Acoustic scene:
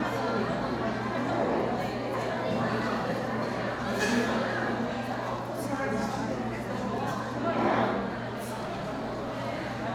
crowded indoor